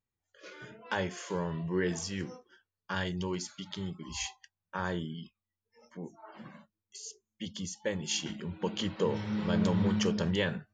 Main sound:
throat clearing